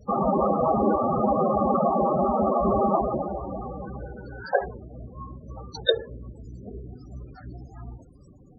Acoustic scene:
kitchen